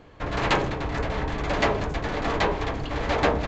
Water dripping on a tin roof, close perspective. Winter, Moscow. An entrance to old tenant building.
AKG c414b-xls-st and Sound Devices 722.